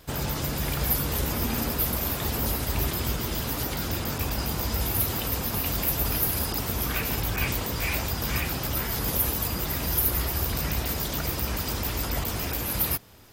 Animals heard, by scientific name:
Caedicia simplex